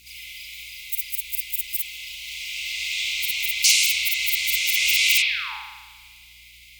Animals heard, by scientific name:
Sepiana sepium